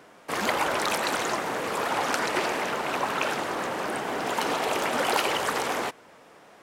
20061208.waves.03.mono
sound of waves, a windy day in a marshland. Mono recording.
wind, field-recording, water, autumn, waves, marshes, ambiance, nature